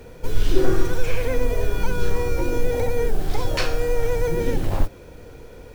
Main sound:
mosquito